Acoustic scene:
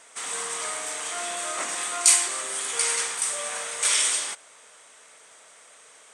cafe